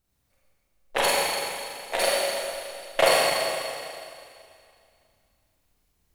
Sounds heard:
rattle